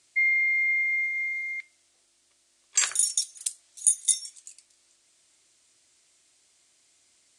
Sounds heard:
cutlery dishes